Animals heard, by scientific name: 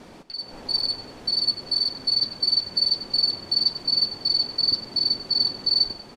Gryllus bimaculatus